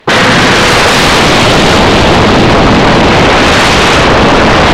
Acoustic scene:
street